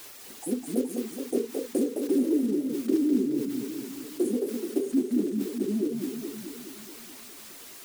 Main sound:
throat clearing